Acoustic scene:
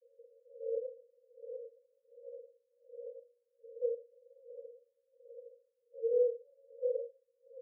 elevator